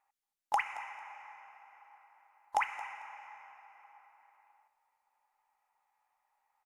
large.cave.acclivity Drip1.mix
mix, drip, processed, reverberation, cave